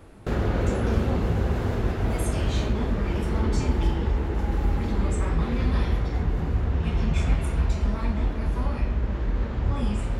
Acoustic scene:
subway